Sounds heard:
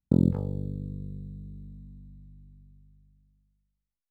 bass guitar, guitar, plucked string instrument, musical instrument, music